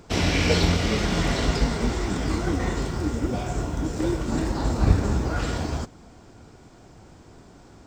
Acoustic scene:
residential area